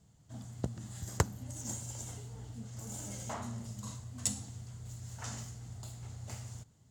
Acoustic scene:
restaurant